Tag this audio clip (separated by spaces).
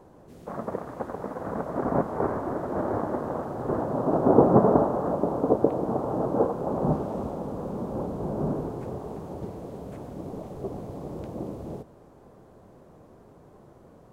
Dolomites fieldrecording